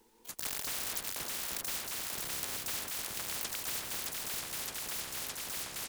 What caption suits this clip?
SnaredArtifacts 120bpm03 LoopCache AbstractPercussion
Abstract Percussion Loop made from field recorded found sounds
Loop, Abstract, Percussion